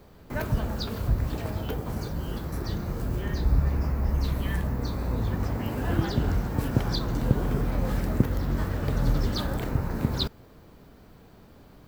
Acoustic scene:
park